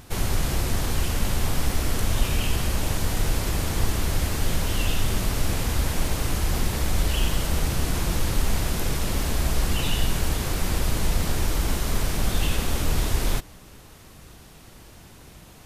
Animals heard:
Ovenbird, Red-eyed Vireo